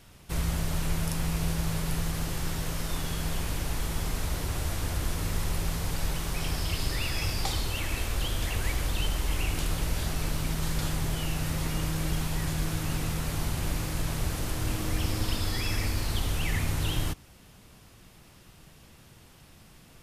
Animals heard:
Black-headed Grosbeak, Orange-crowned Warbler